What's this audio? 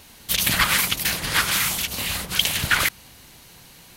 20131202 scratching a tree ZoomH2nXY
Recording Device: Zoom H2n with xy-capsule
Low-Cut: yes (80Hz)
Normalized to -1dBFS
Location: Leuphana Universität Lüneburg, Cantine Meadow
Lat: 53.228799966364114
Lon: 10.39853811264038
Date: 2013-12-02, 13:00h
Recorded and edited by: Falko Harriehausen
This recording was created in the framework of the seminar "Soundscape Leuphana (WS13/14)".
scratching, Percussion, University, Campus, Outdoor, Soundscape-Leuphana, xy, Leuphana